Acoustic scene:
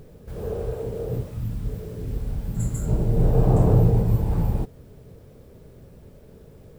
elevator